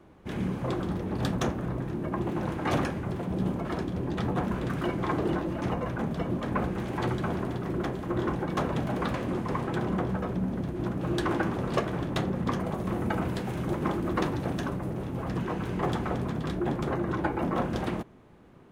Water mill - gears and belts
These sounds come from a water mill in Golspie, Scotland. It's been built in 1863 and is still in use!
Here you can hear the gears and belts in the top floor of the mill.